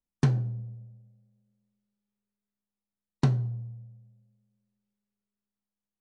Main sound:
drums